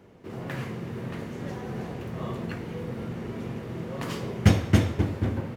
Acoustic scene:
cafe